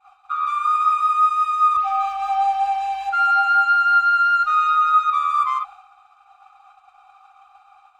An artificial dizi flute melody made in Logic Pro X. I took inspiration from a piece from an old lost anime with no released soundtrack, as far as I know, and tried to replicate it with some variations, I think I did a pretty good job. 90 bpm.